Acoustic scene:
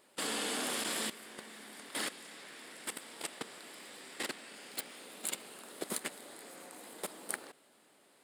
residential area